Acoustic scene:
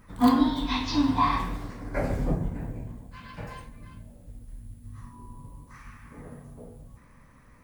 elevator